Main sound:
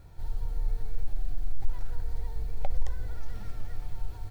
mosquito